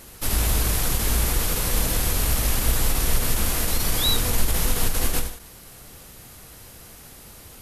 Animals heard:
Hawaii Amakihi